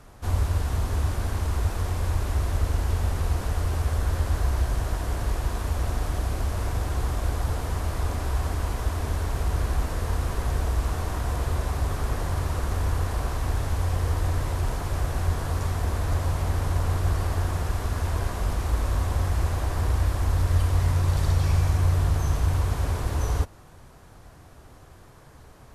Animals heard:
unidentified bird